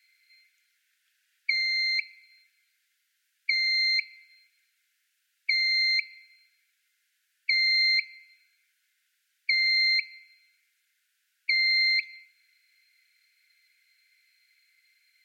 Beeping Danger
Beep, Beeping, Boop